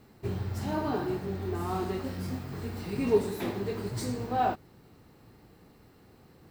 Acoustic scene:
cafe